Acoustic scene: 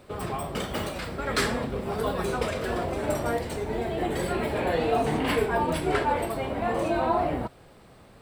restaurant